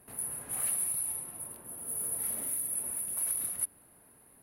Indoor recording of chains being pulled around chairs (tying up).
metal, haunted, horror, money, chains, clink, rattle, metallic